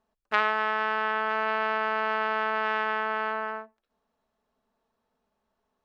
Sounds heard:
trumpet, brass instrument, musical instrument, music